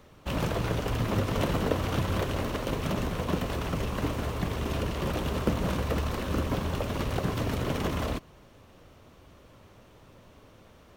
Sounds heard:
rain, water